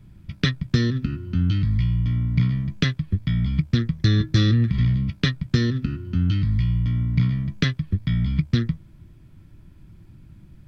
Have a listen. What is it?
SlapBass GrooveLo0p C#m 3
Funk Bass Groove | Fender Jazz Bass